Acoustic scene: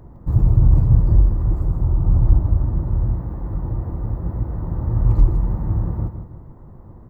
car